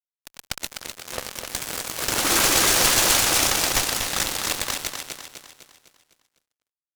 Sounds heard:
bird, wild animals, animal